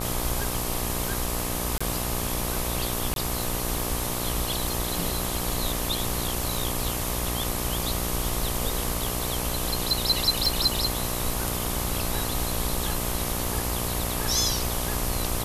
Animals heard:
Erckel's Francolin, Eurasian Skylark, Hawaii Amakihi